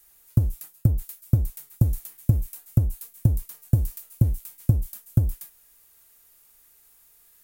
Drum Beat created & programed by me and slightly processed.Created with analog drum synthesizers with Buzz.